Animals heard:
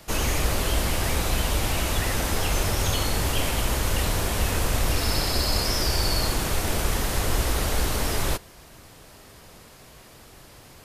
Black-headed Grosbeak, Hermit Warbler, Orange-crowned Warbler